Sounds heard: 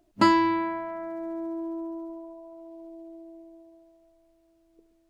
guitar, plucked string instrument, musical instrument, music